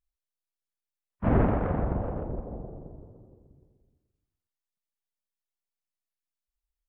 Synthesized using a Korg microKorg